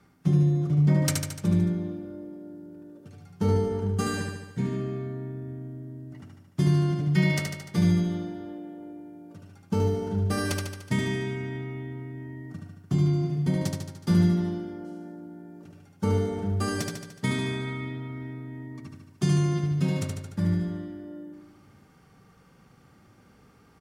Acoustic Guitar 76bpm Gm
chill, loop, lo-fi, lofi, real, acoustic, guitar, smooth